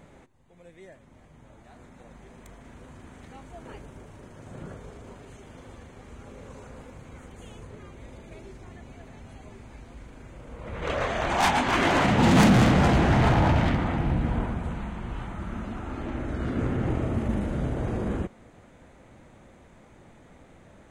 Gripen flypast5
Fly, Past